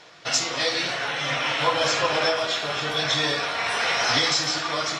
75 minut hooland spain match110710
11.07.2010: between 20.30 -23.30. in the beer garden (outside bar) on the Polwiejska street in the center of Poznan in Poland. the transmission of the final Fifa match between Holland and Spain.
poznan, beer-garden, poland, holland-spain-match, transmission, fifa, noise, voices, fans, people, field-recording, vuvuzele